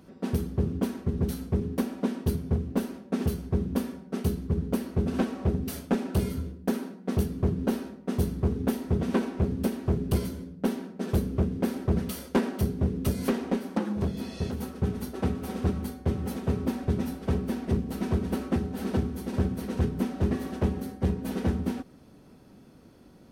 This is a low quality recording from a Panasonic DVX camcorder microphone. This is a recording of random drum beats.
Because of the low quality recording, I have not separated any of the beats, and have faded one into the other.
The drum shells are Spaun, and the cymbals are a mixture of Zildjian and Paiste.
percussion, drummer, loop, percussion-loop